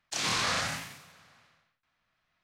car game booster
boost, speed, booster, car, speed-up, digital